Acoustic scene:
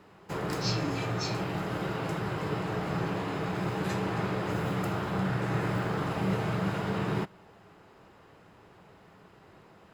elevator